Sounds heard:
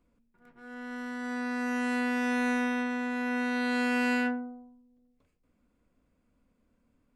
bowed string instrument, musical instrument, music